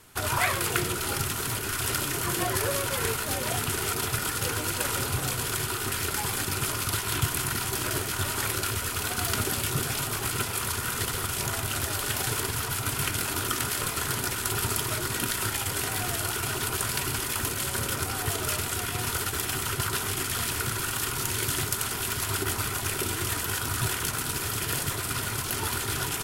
0379 Water flow 2
Water flow. Kids playing in the background at Changdeokgung Palace, Secret Garden.
20120721
korea, seoul